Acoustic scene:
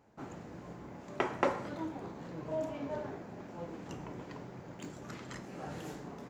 restaurant